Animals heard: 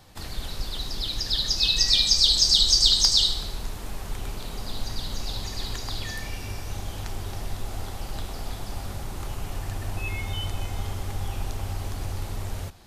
Black-and-white Warbler, Black-throated Blue Warbler, Ovenbird, Ruffed Grouse, Scarlet Tanager, Wood Thrush